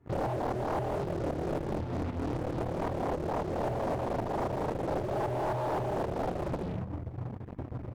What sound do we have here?
This is sound that is great for someone who is stressed, going through pain, also good for a death scene. Sad is the mood.